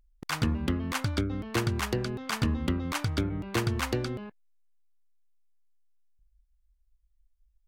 I used a blues base to do this loop, I highly recommend to change the bpm's to achieve a better result
If you use this piece I'd love to see your work!